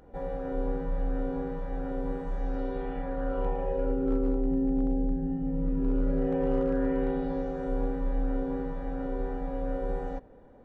reverberated version of risedrone